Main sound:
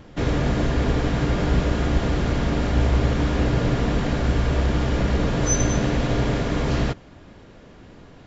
fan